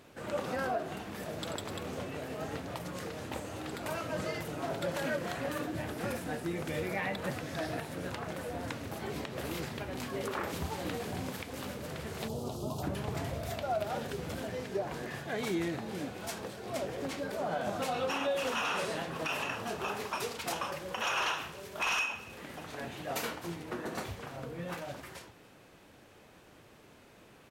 Souks Marrakesch 2
Atmosphere walking through she "Souks", the biggest market on the african kontinent.
Marokko, north, africa, Marrakech